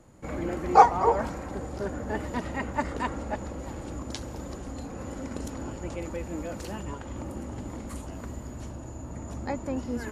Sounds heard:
dog, domestic animals and pets, animal